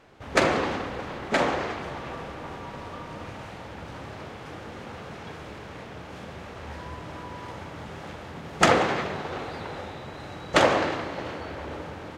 07.05.2016: recorded between 17.00 and 19.00. On Walls of Dubrovnik (Old Grad) in Croatia. Ambience of the Old Port/Harbour (birds, boat signal, chuch bells). At the end wedding fireworks. No processing (recorder martantz pmd620mkii + shure vp88).